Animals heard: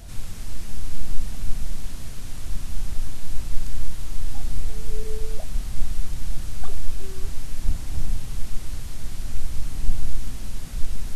Hawaiian Petrel